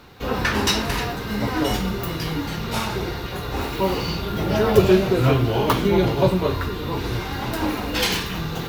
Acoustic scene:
restaurant